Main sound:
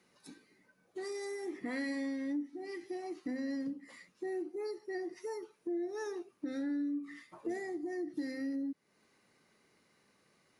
sigh